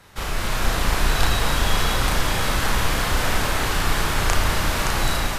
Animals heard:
Black-capped Chickadee